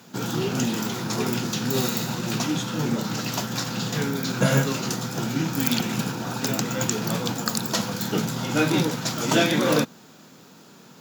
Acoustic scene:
crowded indoor